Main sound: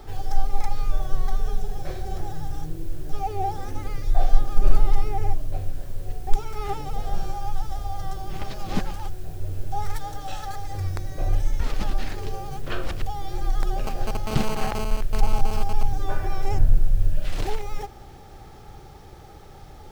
mosquito